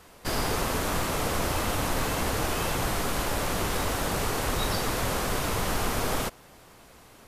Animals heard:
Red-breasted Nuthatch